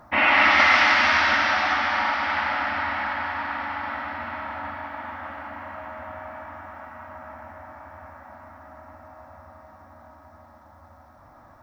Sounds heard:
gong, percussion, musical instrument, music